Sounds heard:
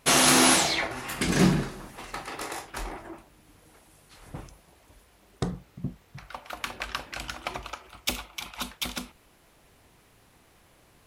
keyboard typing, vacuum cleaner